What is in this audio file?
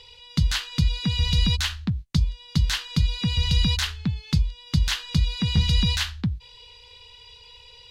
8bit110bpm-60
The 8 Bit Gamer collection is a fun chip tune like collection of comptuer generated sound organized into loops
110, 8, 8bit, bit, bpm, com, loop